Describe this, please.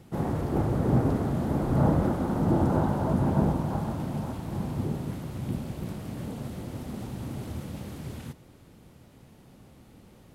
Storm in stereo
Piece of weather recorded with H2n